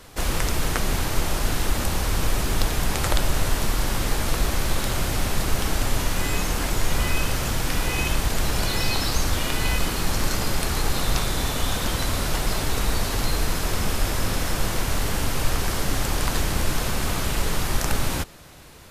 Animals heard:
Blackburnian Warbler, Magnolia Warbler, Red-breasted Nuthatch, Winter Wren